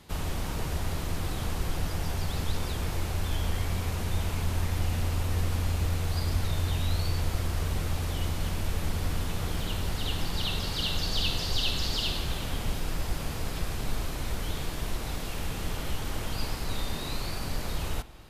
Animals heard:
Blue-headed Vireo, Chestnut-sided Warbler, Eastern Wood pewee, Ovenbird, Pine Warbler